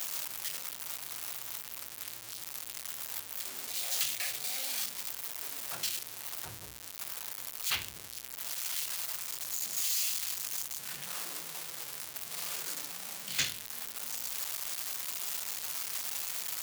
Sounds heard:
wardrobe drawer open close